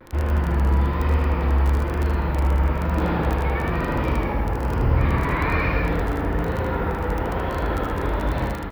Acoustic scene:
residential area